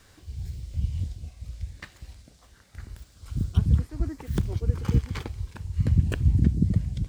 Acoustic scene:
park